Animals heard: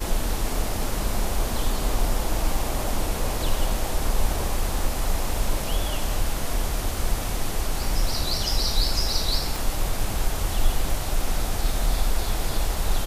Blue-headed Vireo, Common Yellowthroat, Ovenbird